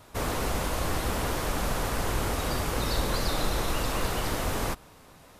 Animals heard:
Fox Sparrow